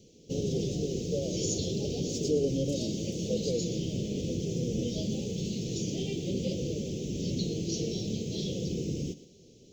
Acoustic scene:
subway